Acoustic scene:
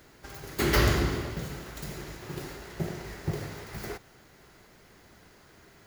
elevator